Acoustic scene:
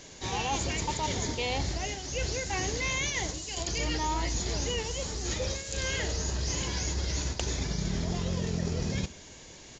residential area